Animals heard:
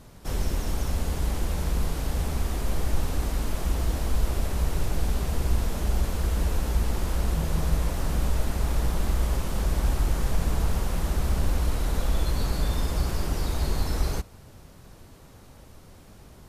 Winter Wren